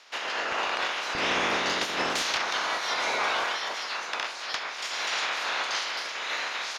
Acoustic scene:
restaurant